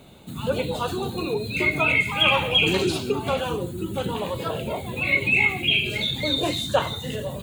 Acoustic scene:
park